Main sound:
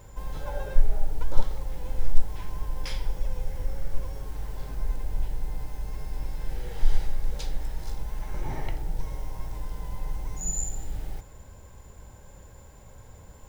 mosquito